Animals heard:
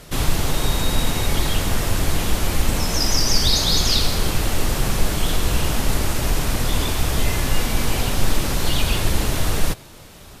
Chestnut-sided Warbler, Red-eyed Vireo, White-throated Sparrow, Wood Thrush